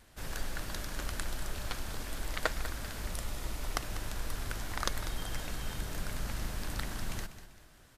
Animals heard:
Hermit Thrush